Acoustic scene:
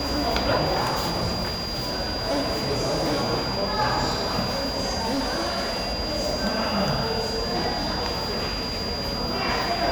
crowded indoor